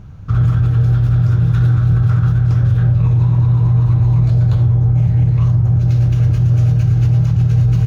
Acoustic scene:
restroom